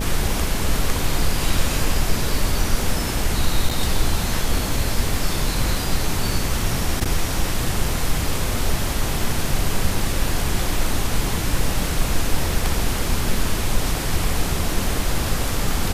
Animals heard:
Winter Wren